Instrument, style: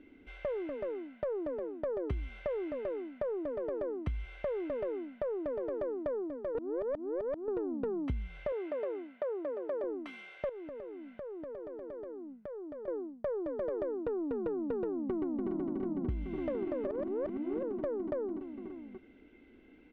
drum kit, jazz